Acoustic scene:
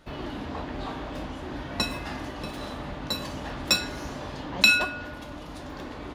restaurant